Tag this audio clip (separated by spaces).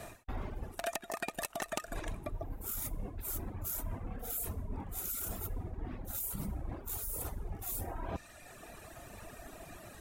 sonoros graff graffiti efectos